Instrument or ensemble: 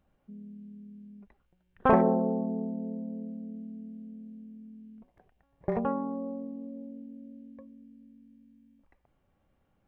electric guitar